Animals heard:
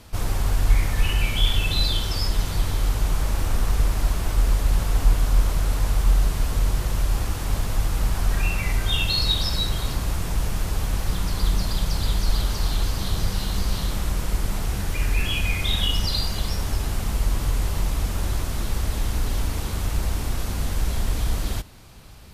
Ovenbird, Swainson's Thrush